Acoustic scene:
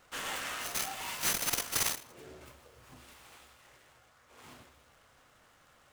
restroom